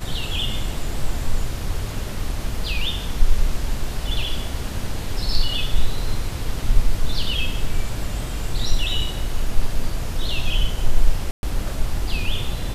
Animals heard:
Black-and-white Warbler, Eastern Wood pewee, Hermit Thrush, Red-eyed Vireo